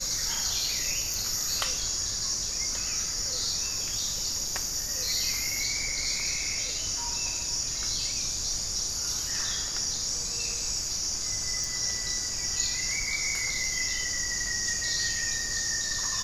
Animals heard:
Hauxwell's Thrush, Plumbeous Antbird, Rufous-fronted Antthrush, Russet-backed Oropendola